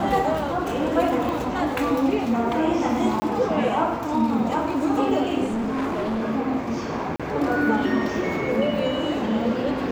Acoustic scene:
subway station